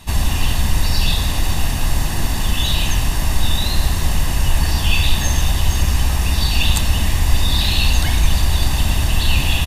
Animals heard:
Eastern Wood pewee, Red-eyed Vireo